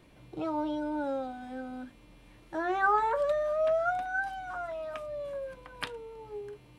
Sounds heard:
speech, human voice